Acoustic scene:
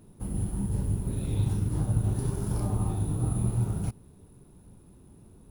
elevator